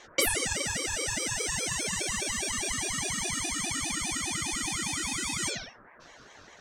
ray gun sound created for science fiction film. created with a minimoog.